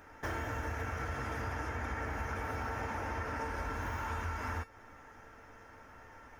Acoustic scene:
street